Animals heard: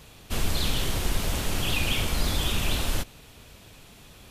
Blue-headed Vireo, Red-eyed Vireo